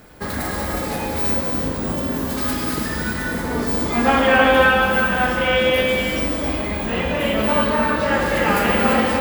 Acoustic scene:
cafe